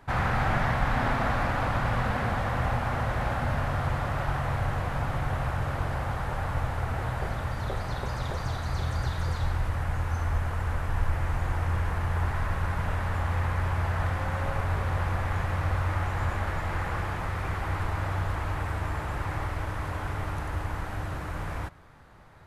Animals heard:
Ovenbird